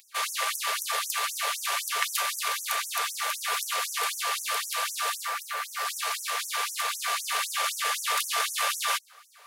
Sounds of a space heater running